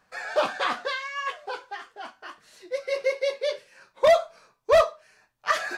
maniac joker evil crazy stupid dumb man laugh laughter CLIPPED
laugh, crazy, dumb, evil, joker, laughter, man, maniac, clipped, stupid